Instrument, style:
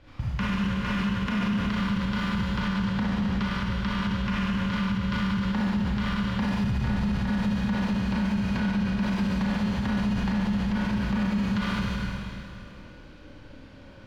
drum kit, punk